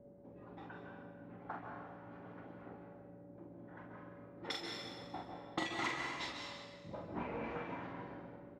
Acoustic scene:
kitchen